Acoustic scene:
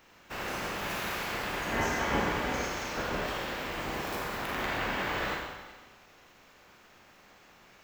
subway station